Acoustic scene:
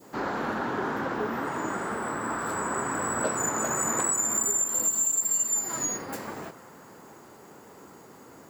street